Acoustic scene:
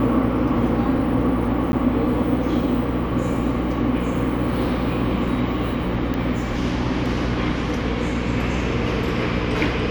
subway station